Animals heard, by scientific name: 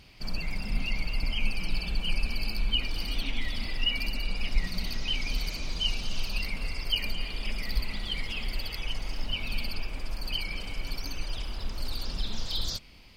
Gryllus veletis